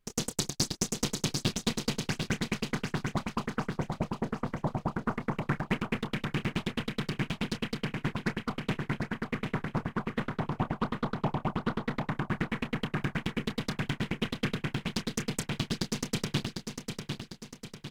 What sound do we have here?
wet slaps
Funny loop made with a korg triton.
squishy, synth